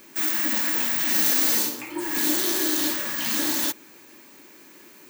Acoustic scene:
restroom